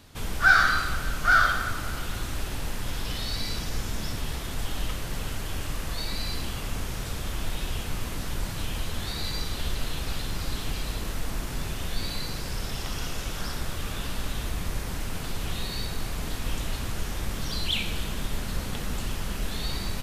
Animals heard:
American Crow, Hermit Thrush, Northern Parula, Ovenbird, Red-eyed Vireo